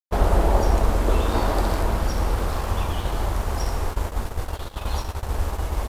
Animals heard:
Red-eyed Vireo